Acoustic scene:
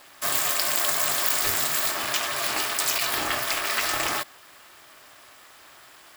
restroom